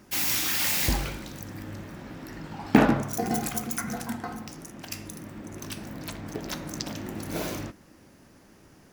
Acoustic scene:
restroom